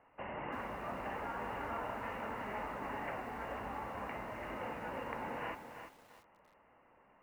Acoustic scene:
crowded indoor